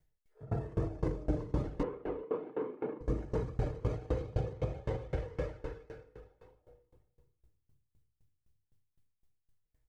Space monster Roar
Roar of an other worldly monster
Recordist Peter Brucker / recorded 5/20/2018 / shotgun microphone / edited in Logic Pro X
alien, creature, horror, monster, roar, sci-fi, snarl, space, war